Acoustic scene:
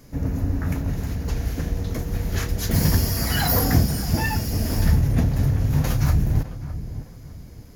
bus